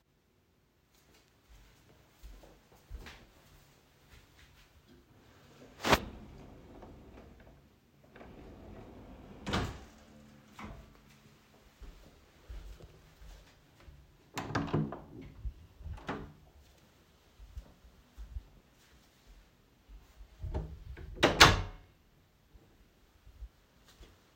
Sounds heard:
door open close, footsteps, wardrobe drawer open close